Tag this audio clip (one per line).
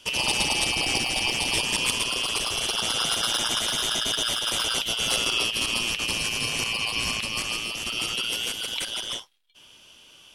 aliens
laser
scifi
spaceship
ufo